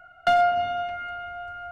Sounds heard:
piano, keyboard (musical), musical instrument, music